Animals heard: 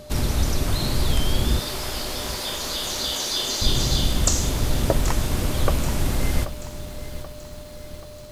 Eastern Chipmunk, Eastern Wood pewee, Hermit Thrush, Ovenbird